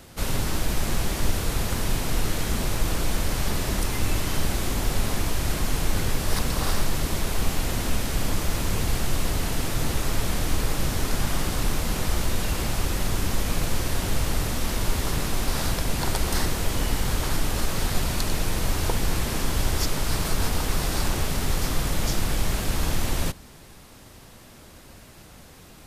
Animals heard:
Hermit Thrush